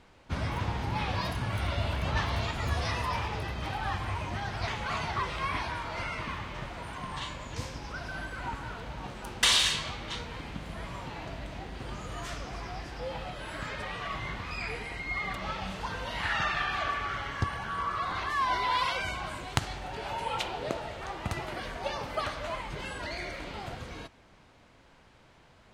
playground urban park square day camp with children playing distant traffic and nearby tram passing with rumble by sometimes Amsterdam
Amsterdam, children, day, park, playground, playing, square, urban